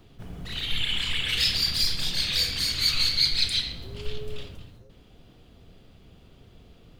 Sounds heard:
bird, wild animals, animal